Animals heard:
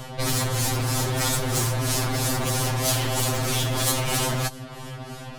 Scarlet Tanager